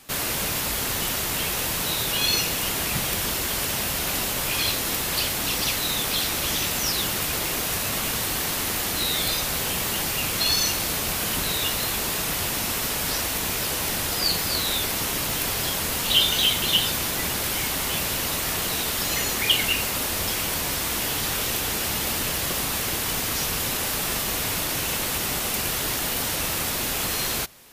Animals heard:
Common Bulbul, Gray-backed Camaroptera, Pale White-eye